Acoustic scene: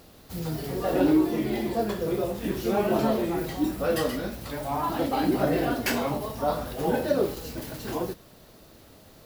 crowded indoor